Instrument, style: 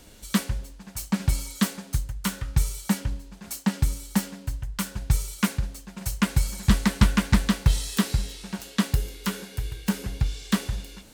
drum kit, afrobeat